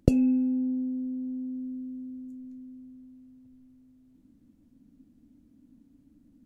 wok lid 01
Hitting a large metal wok lid with the rubber end of a spatula.Recorded with Zoom H4 on-board mics.